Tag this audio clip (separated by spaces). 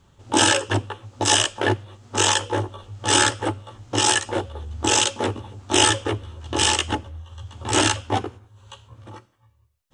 mechanical metal movie-sound screw-driver tools